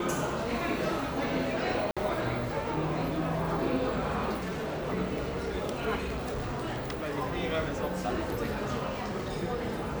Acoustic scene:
crowded indoor